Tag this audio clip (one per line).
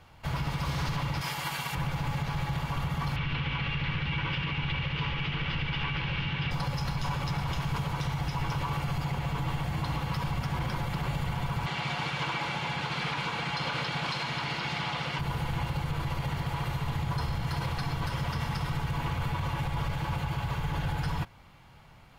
city
noise
street
street-noise